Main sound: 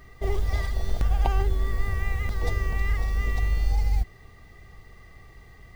mosquito